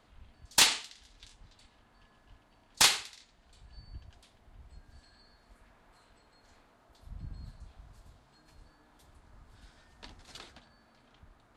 Shooting the new Powerline 15XT with laser sight recorded with DS-40.
air, bb, gun, pistol, plinking